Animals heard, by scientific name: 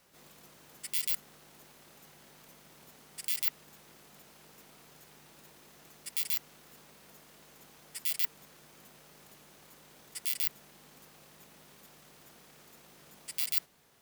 Incertana incerta